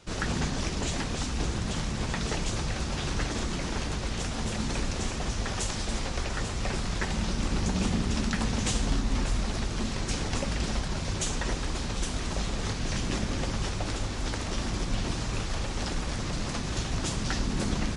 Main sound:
rain